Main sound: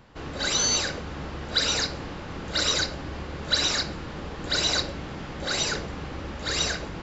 slide rail